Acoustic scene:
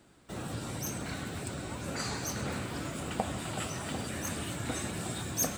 park